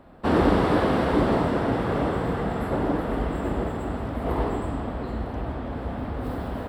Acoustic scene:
subway station